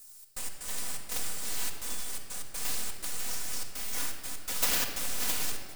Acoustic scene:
cafe